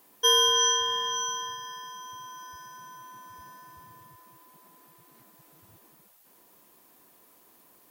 Soft wrench hit A#3
Recorded with DPA 4021.
A chrome wrench/spanner tuned to a A#3.
ring, percussive, Wrench, spanner, tonal, harmonics, hit, dissonant, high, metal, chrome